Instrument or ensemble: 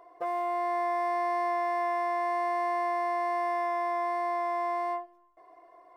bassoon